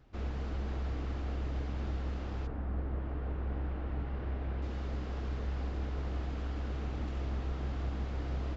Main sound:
fan